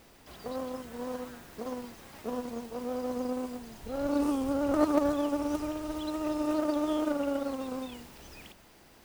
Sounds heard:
insect, wild animals, animal